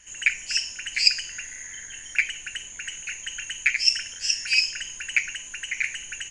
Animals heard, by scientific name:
Dendropsophus minutus, Leptodactylus podicipinus, Pithecopus azureus